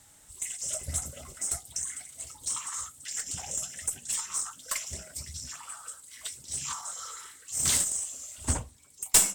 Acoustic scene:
restroom